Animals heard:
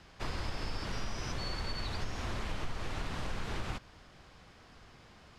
Black-throated Green Warbler